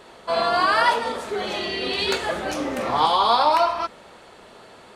After Sumo Players
Following a Sumo tournament, as crowds exit they are serenaded by a troupe of traditional Japanese performers
Recorded at Ryogoku Kokugikan Stadium, Tokyo Japan
mini-disc